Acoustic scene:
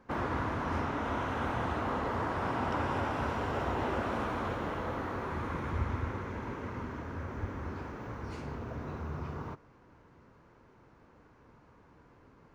street